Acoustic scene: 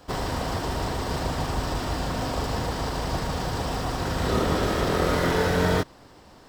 street